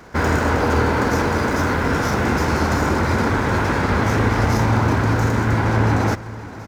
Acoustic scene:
street